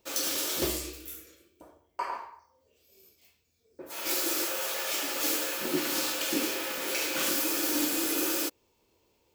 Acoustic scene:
restroom